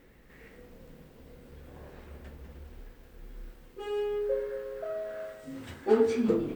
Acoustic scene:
elevator